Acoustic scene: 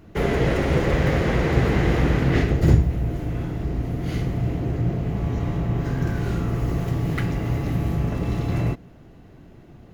subway